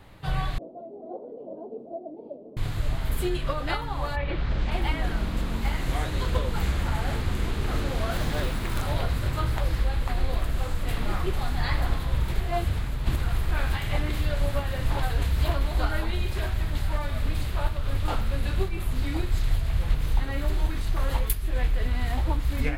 Elephant & Castle - Walking through underpass 2
ambiance, ambience, ambient, atmosphere, background-sound, city, field-recording, general-noise, london, soundscape